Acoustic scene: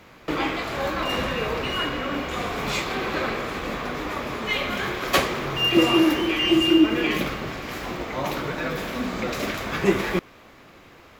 subway station